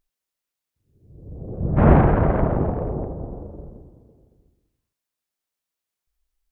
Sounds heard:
thunder, thunderstorm